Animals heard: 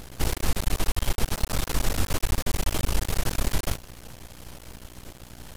Hermit Thrush